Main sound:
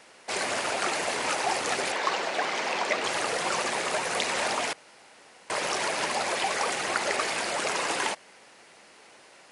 stream or river